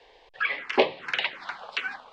Old door open
A realistic, old opening door sound, for example RPG, FPS games.